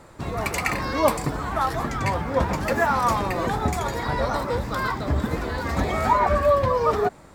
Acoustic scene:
park